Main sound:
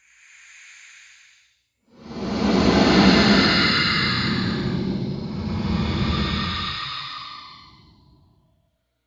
cough